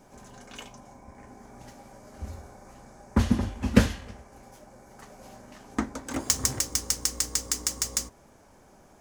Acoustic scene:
kitchen